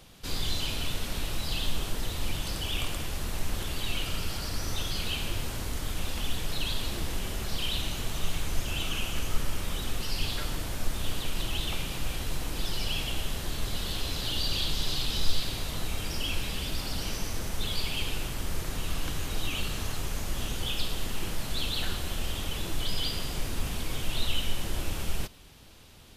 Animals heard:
Black-and-white Warbler, Black-throated Blue Warbler, Ovenbird, Red-eyed Vireo